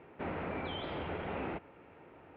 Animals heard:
Blue-headed Vireo